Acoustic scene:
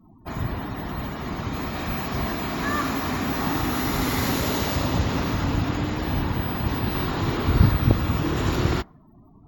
street